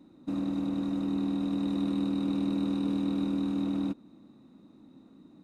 Fan on timer bathroom
Fan on a timer turning on and off in a bathroom.
timer, fan, bathroom, tick, vent, ticking